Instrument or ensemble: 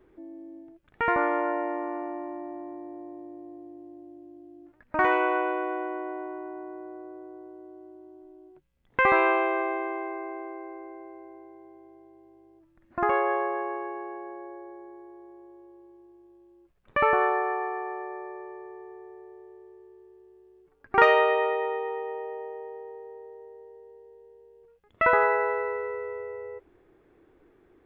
electric guitar